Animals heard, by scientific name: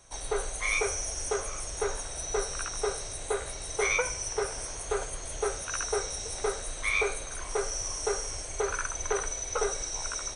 Boana albomarginata, Boana faber, Phyllomedusa distincta